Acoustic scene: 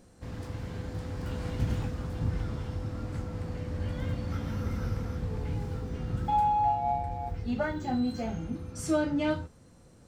bus